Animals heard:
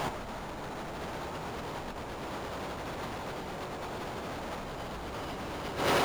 Red-winged Blackbird